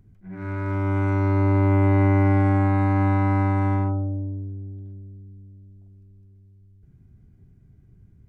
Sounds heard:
bowed string instrument, musical instrument, music